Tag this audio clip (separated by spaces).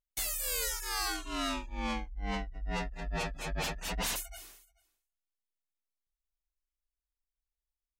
120-bpm 2-bars DX-100 FM-synthesis Harsh industrial